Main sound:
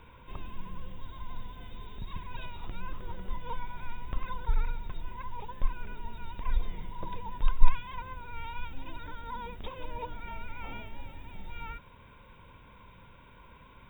mosquito